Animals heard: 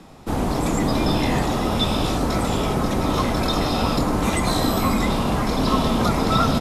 Canada Goose, Common Grackle, Red-winged Blackbird